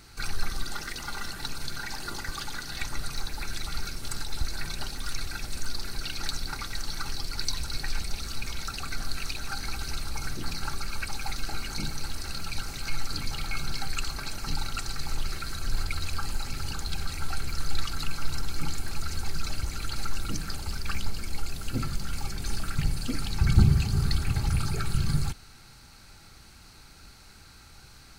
gurgle water in pipe
The water gurgles in the drain sewer pipe. The flow of the water from the bath. The microphone was placed close to the pipe.
Recorded 11-03-2013.
XY-stereo, Tascam DR-40